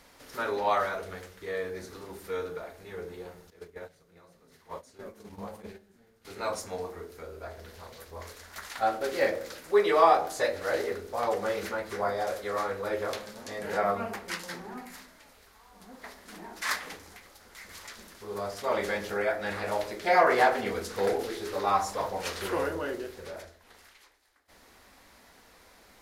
Paronella Park - Enter The Bat Cave
Tour guide (Luke) takes a group of about 8 people into a tunnel and shows them some bats on the ceiling. Luke was a great guide with a well developed, classic, Australian accent.
australian-accent, bat-cave, binaural, cave, cavern, description-of-bats, field-recording, human, male, man, paronella-park, tour, tunnel, voice